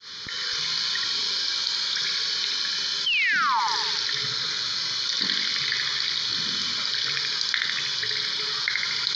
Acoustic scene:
restroom